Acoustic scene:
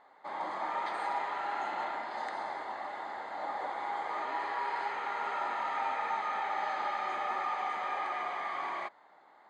subway